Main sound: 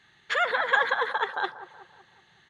laughter